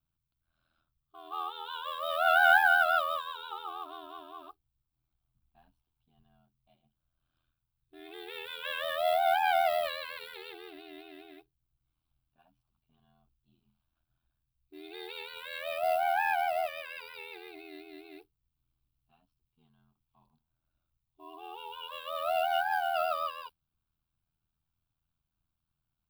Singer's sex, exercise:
female, scales